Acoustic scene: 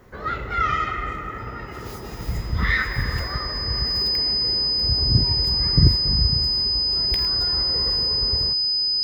residential area